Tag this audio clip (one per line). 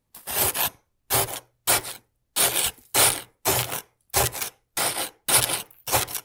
freezer
household
ice
kitchen
knife
scrape
stab